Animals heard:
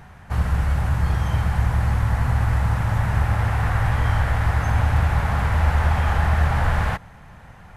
Blue Jay